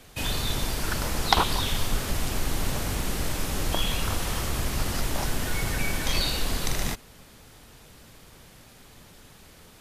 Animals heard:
Blue-headed Vireo, Hermit Thrush